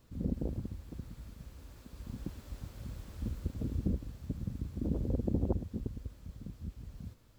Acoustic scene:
park